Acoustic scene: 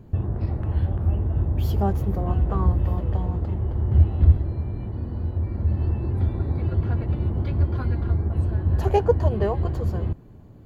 car